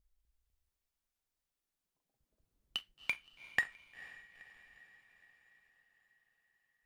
Tapping with two glasses of beer. Take .